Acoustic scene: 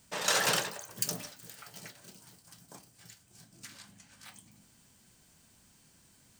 kitchen